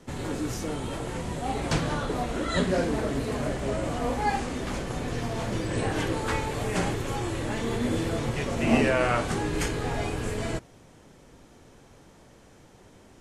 Recorded during a 12 hour work day. Walking over and buying a subway $5 foot long. Got the veggie... I mean the meatball...